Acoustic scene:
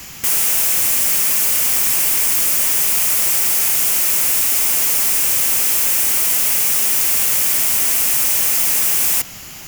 park